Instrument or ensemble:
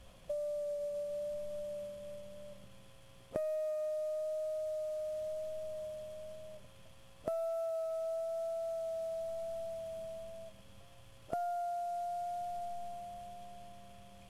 electric guitar